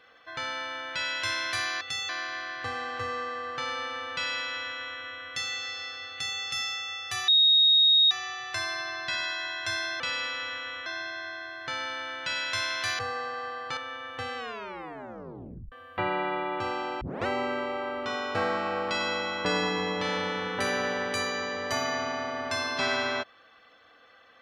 Hark, The Herald Angels Sing (Maas-Rowe Digital Carillon Player) Read below
This is a late upload, so by the time it gets moderated, it might be passed Christmas. But anyways, here it is. This is the last Maas-Rowe DCP (Digital Carillon Player) song that I promised I would upload in December. This is "Hark, The Herald Angels Sing", and it's another great song from the DCP. Oh, and this is also the last song from the Maas-Rowe songs that I currently have. This song is also dedicated to all my followers who followed me these passed many years. I've been a user here for a little over 9 years now, so I'm grateful that so many people like my sounds and want to use them. Let's make 2021 another great year full of more amazing sounds, and I will be sure to contribute a TON next year. I will be posting again in January., so have an amazing and safe Christmas and New Years. Talk to you all soon. Bye for now, guys.